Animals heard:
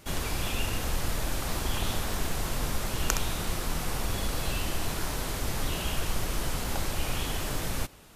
Hermit Thrush, Red-eyed Vireo